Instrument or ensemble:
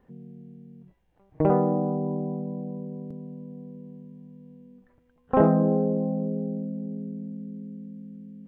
electric guitar